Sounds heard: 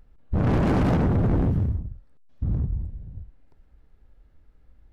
wind